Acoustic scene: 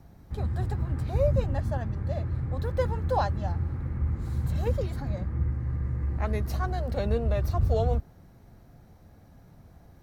car